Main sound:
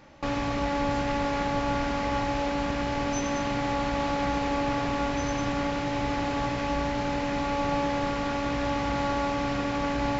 fan